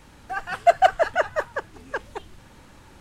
people laughing outdoors 001
women laugh outdoors
jolly, outdoors, laughter, voice, funny, women, laugh, laughing, people, female, field-recording, woman, giggle